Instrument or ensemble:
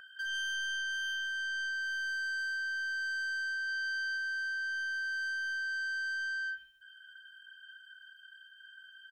clarinet in bb